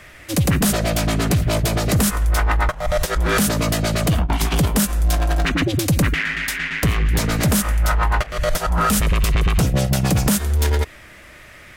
Bloodburner (loop 3)
dubstep, house, limiter, Fruity-Loops, compression, hat, reverb, perc, kick, fx, synth, bass, electronic, snare